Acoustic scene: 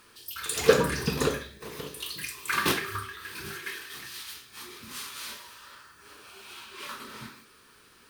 restroom